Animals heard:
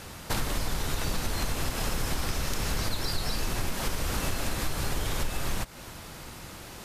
Magnolia Warbler, Winter Wren